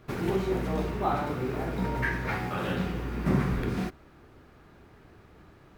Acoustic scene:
cafe